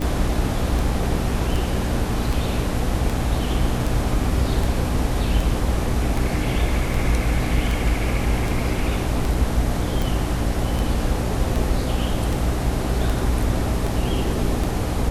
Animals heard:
Red-bellied Woodpecker, Red-eyed Vireo